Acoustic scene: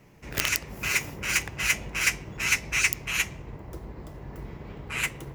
park